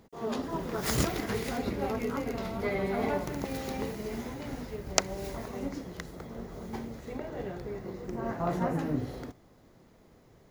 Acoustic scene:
crowded indoor